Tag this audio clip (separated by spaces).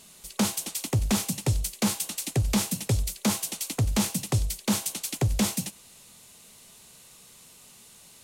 bass break breakbeat dnb drum spyre